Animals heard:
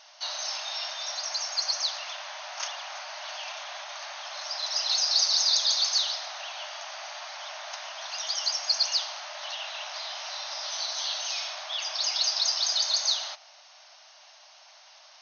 Chestnut-sided Warbler, Indigo Bunting, Ovenbird, Scarlet Tanager